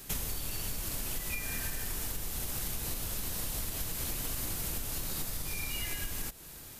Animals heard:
Red-eyed Vireo, Wood Thrush